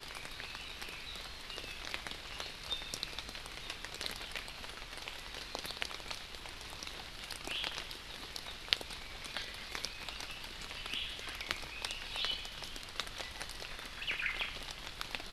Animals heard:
Hawaii Amakihi, Iiwi, Omao, Red-billed Leiothrix